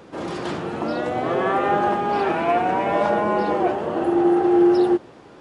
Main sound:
cow moo